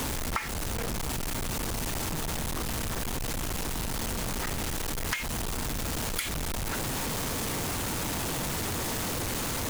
Crushing soda can 01
Me crushing a soda can with a seat clamp.
bench, can, clamp, crinkle, crush, press, seat, smash, soda